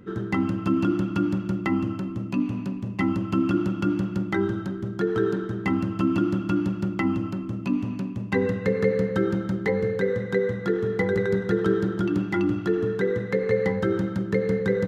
Rừng Xanh Hoang Dã
First version of game loop for game Đôn Hổ level 4. Long loop good for RPG. Create with Garageband and use World Music Jam Pack. 2018.10.19
120-bpm, forest, game-loop, jungle, rpg, tropic